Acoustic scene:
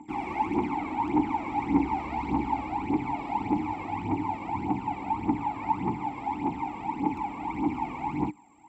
street